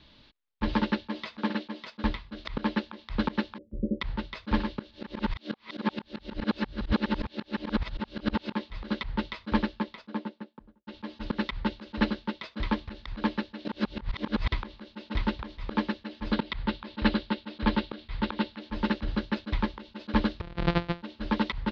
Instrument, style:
drum kit, latin